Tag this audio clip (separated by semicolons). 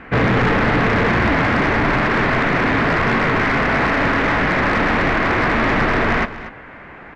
tools; worktools